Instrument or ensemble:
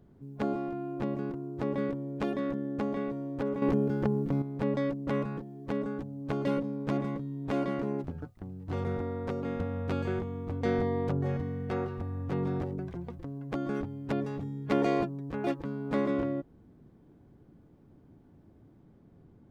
acoustic guitar